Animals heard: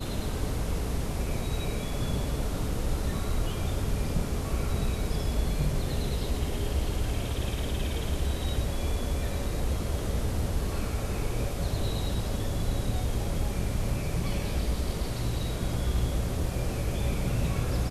Black-capped Chickadee, Eastern Towhee, unidentified bird